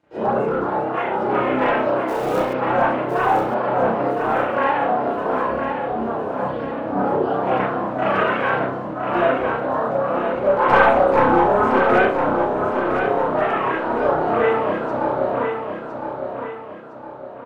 crowd int medium dense active fun McGill students cafeteria eating area Montreal, Canada
active, cafeteria, Canada, crowd, dense, fun, int, McGill, medium, Montreal, students